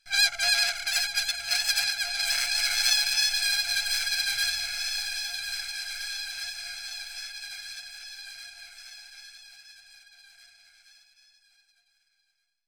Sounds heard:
screech